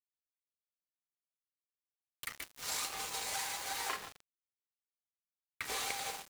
Closing blinds OWI
Recorded with rifle mic. Closing bathroom blinds.
blinds, Closing, OWI